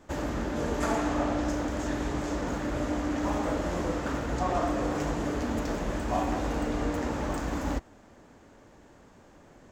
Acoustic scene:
subway station